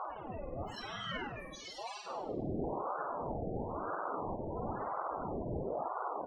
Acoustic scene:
elevator